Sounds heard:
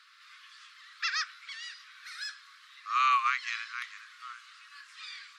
gull and seagull, bird, wild animals, animal